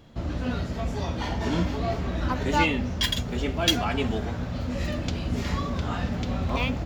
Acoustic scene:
restaurant